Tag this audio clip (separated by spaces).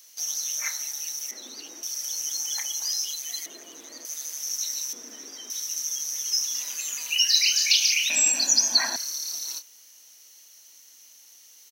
birds nightingale south-spain